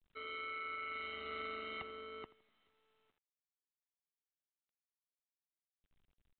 guitar screech
another feedback sound that i made on purpose
screech, palm, guitar, 80s, school, old, rhodes